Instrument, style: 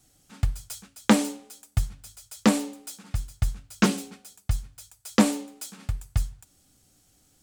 drum kit, rock